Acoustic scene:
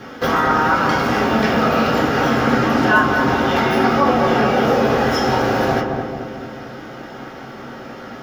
crowded indoor